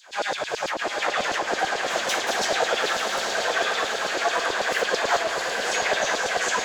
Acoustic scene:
crowded indoor